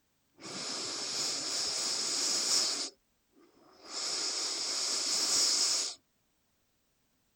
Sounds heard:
breathing, respiratory sounds